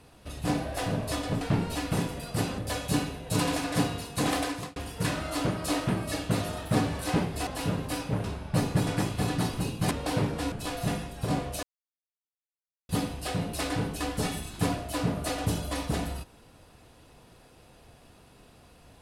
TRATADA190127 0792 organizada tascam stereo 2
Radio Talk - Stadium - Recording - Soccer - Ambience